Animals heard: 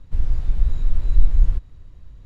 Golden-crowned Kinglet, Mountain Chickadee